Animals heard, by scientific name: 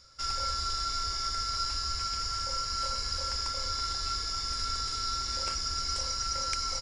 Boana lundii